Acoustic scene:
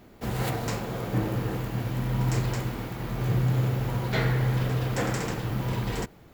elevator